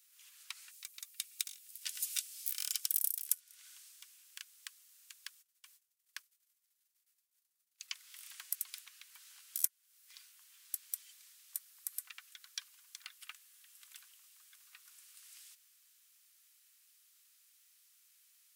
chair sitting 4
By request.
Foley sounds of person sitting in a wooden and canvas folding chair. 4 of 8. You may catch some clothing noises if you boost the levels.
AKG condenser microphone M-Audio Delta AP
soundeffect, foley, wood, sit